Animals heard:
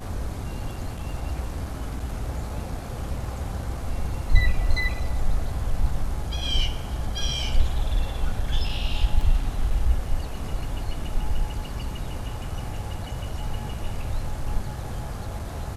Blue Jay, Northern Flicker, Red-winged Blackbird